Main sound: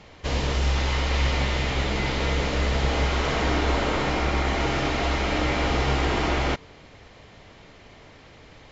fan